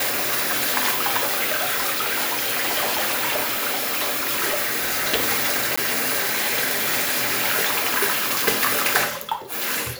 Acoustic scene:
restroom